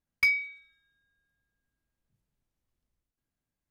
Sample pack of an Indonesian toy gamelan metallophone recorded with Zoom H1.
metallophone, metallic, gamelan, percussion, percussive, hit, metal